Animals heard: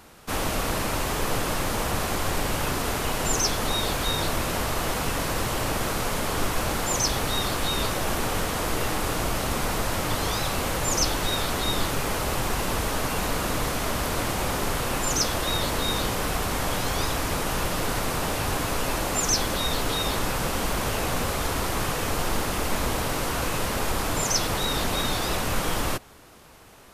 Green-tailed Towhee, Mountain Chickadee, Townsend's Solitaire